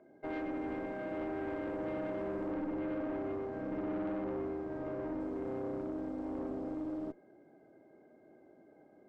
Builds quickly, sustains and gradually fades. C Minor arpeggio stretched from 11 seconds to 1 minute using the Paulstretch effect on Audacity. Low-fi recording with tablet and Hi-Q app.
dramatic, eerie, Gothic, haunted, Piano, spooky, sustained-piano, timbre